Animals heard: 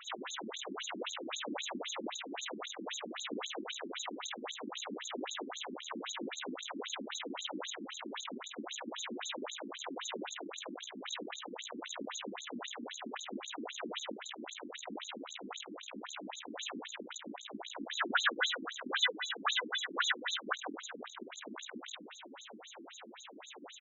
Erckel's Francolin, Hawaii Amakihi, House Finch, Red-billed Leiothrix